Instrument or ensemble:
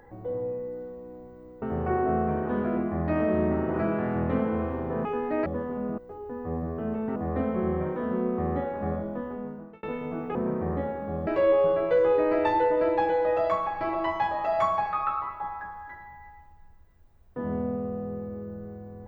solo piano